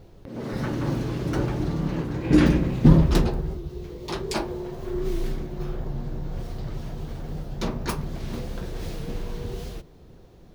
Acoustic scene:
elevator